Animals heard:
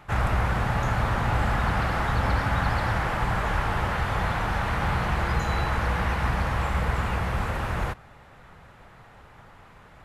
Black-capped Chickadee, Common Yellowthroat, Northern Cardinal